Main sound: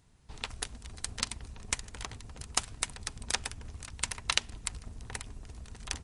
fire